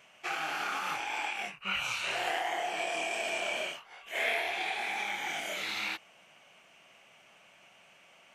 Zombie group 2 (small)
A smaller group of 2 zombies
disease, horror, sound, vocal, zombie